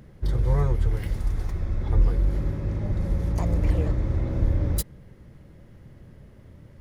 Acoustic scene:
car